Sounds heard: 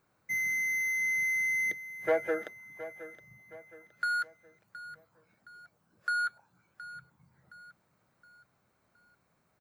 alarm